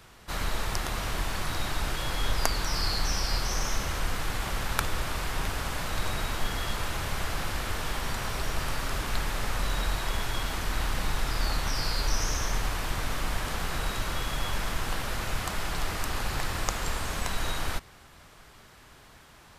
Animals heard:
Black-capped Chickadee, Black-throated Blue Warbler, Black-throated Green Warbler, Blackburnian Warbler, Winter Wren